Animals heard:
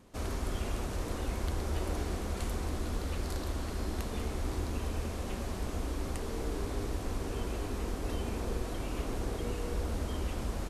American Robin, Red-winged Blackbird